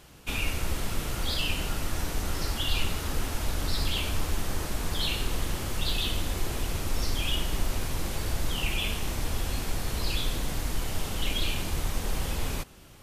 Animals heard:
Red-eyed Vireo